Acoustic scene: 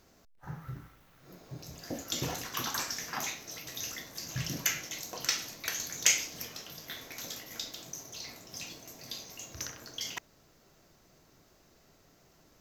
restroom